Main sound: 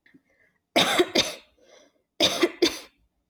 cough